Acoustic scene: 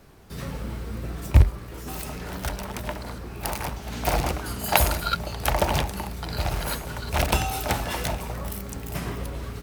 cafe